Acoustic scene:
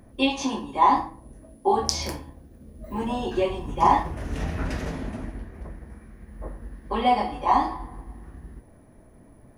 elevator